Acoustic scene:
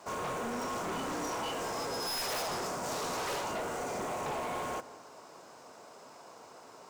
subway